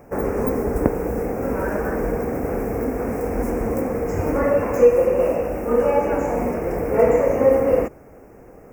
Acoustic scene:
subway station